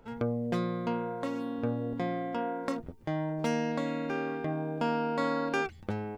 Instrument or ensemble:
acoustic guitar